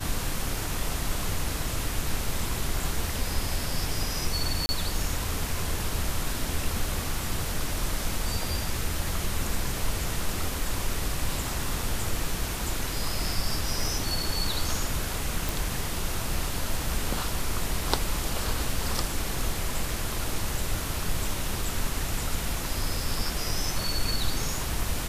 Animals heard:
Black-throated Green Warbler